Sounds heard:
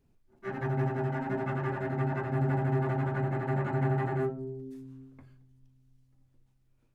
bowed string instrument, musical instrument, music